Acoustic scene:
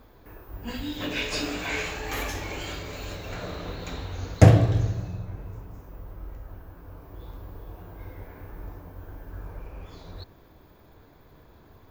elevator